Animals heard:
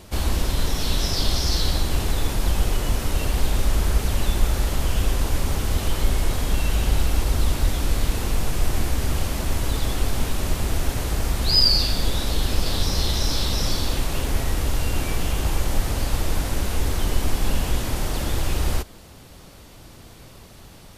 Blue-headed Vireo, Eastern Wood pewee, Hermit Thrush, Ovenbird, Red-eyed Vireo